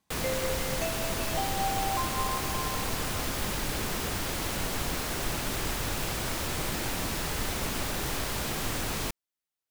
Tannoy chime 04
An imitation of a chime you might hear before an announcement is made.
announcement, melody